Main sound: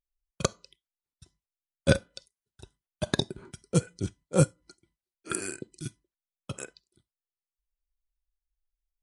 speech